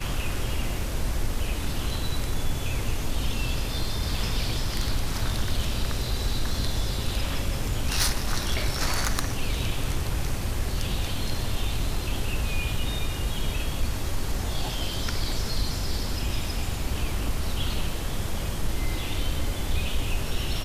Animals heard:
Black-capped Chickadee, Black-throated Green Warbler, Hermit Thrush, Ovenbird, Red-eyed Vireo